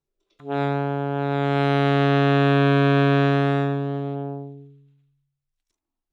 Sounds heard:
wind instrument and woodwind instrument, musical instrument, music